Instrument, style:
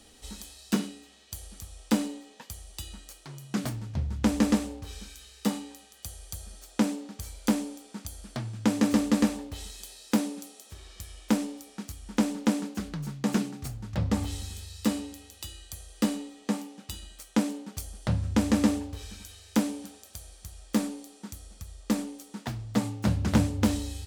drum kit, neworleans